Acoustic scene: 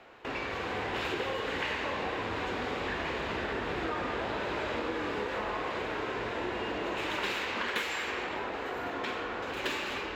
crowded indoor